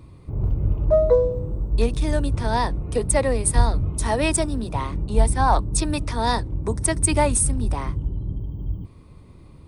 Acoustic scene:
car